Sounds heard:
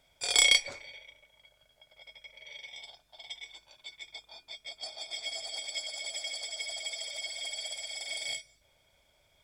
coin (dropping), domestic sounds and home sounds